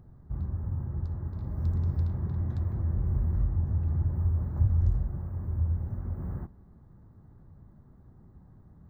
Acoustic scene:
car